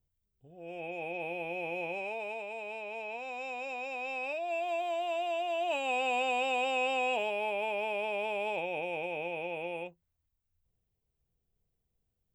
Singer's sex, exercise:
male, arpeggios